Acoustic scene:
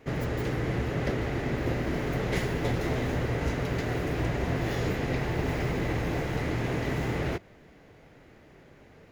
subway